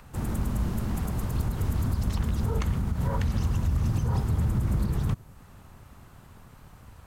Ambience Mountain Outdoor Mirador Torrebaro
Mountain Ambience Recording at Mirador Torre Baro, August 2019. Using a Zoom H-1 Recorder.
Crickets, Mountain, MiradorTorreBaro, Wind